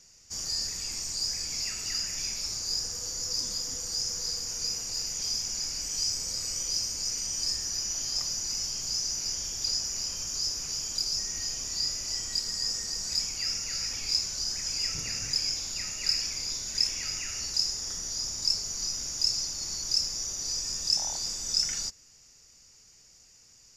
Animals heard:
Black-faced Antthrush, Buff-breasted Wren, unidentified bird